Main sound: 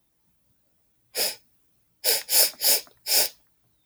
sniff